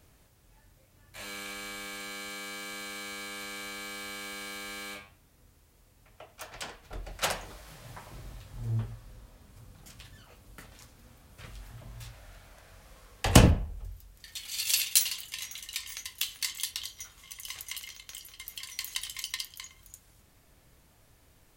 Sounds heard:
bell ringing, door open close, footsteps, keychain